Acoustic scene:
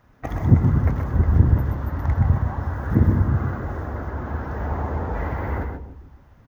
park